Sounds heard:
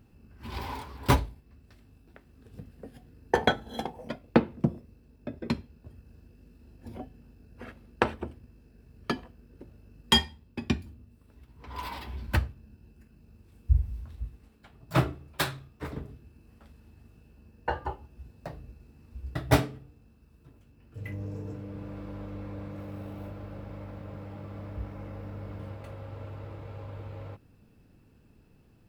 cutlery dishes, footsteps, microwave, wardrobe drawer open close